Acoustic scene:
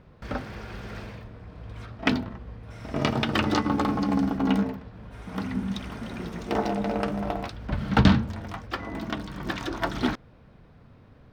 kitchen